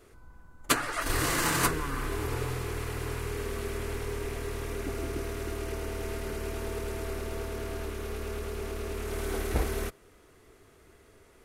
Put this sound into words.
SonicSnaps CCSP car
Field recordings captured by students from 6th grade of Can Cladellas school during their daily life.